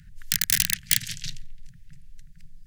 Stein Aufschlag mit langem Decay 08
Recorded originally in M-S at the lake of "Kloental", Switzerland. Stones of various sizes, sliding, falling or bouncing on rocks. Dry sound, no ambient noise.
debris, sliding, fall, nature, movement, close-miking, stone, boulders, hit, bouncing